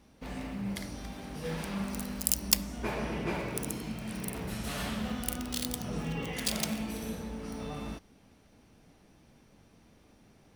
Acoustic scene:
cafe